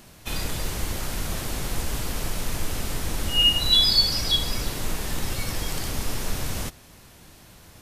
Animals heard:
Hermit Thrush